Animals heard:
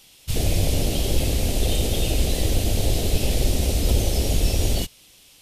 Hermit Warbler